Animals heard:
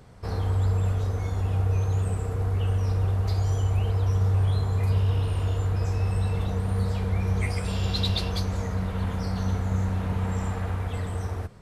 Gray Catbird, Red-winged Blackbird